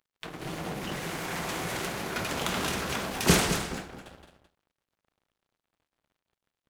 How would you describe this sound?
Garagedeur-Sluiten3
Sluiten van een Garagedeur. Closing a garage door
closing, deur, door, garage, sluiten